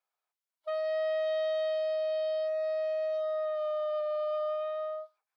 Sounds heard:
wind instrument and woodwind instrument, musical instrument, music